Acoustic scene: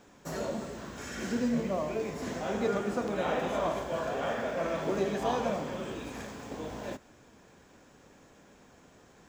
restaurant